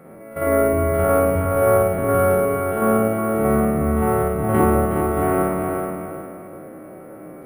piano pop1 (Amajor-100bpm)
A simple chord progression over the Amajor scale.
Enjoy...
circus, drama, loop, loopable, phantom, piano, theme